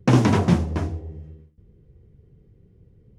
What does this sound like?
tom rolldown
a percussion sample from a recording session using Will Vinton's studio drum set.